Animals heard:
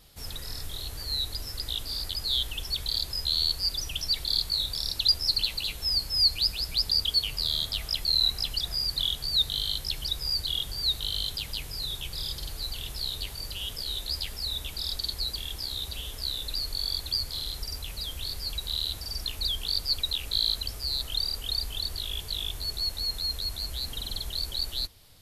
Eurasian Skylark